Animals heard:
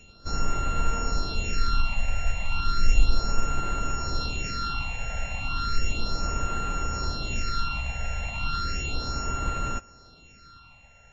Hawaii Amakihi